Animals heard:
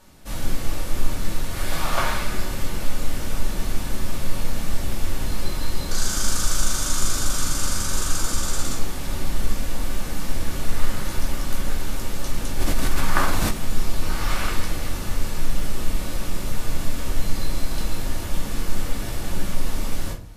Red Squirrel, Yellow-rumped Warbler